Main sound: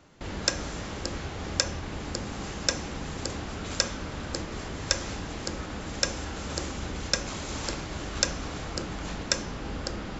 valve